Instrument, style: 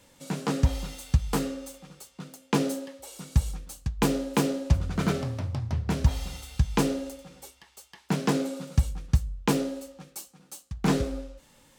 drum kit, rock